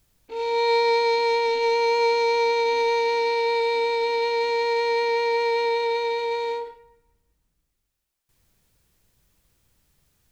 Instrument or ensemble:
violin